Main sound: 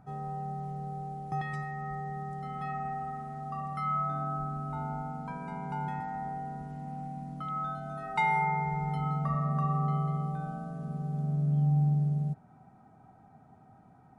bell